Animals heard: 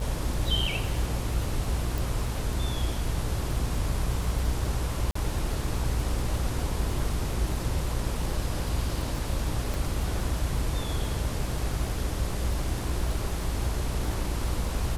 Blue Jay, Yellow-throated Vireo